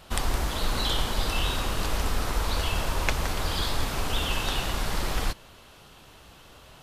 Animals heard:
Red-eyed Vireo